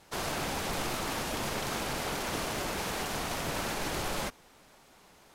Þingvellir waterfall hard 2
sound of waterfall in Þingvellir, iceland
ingvellir, waterfall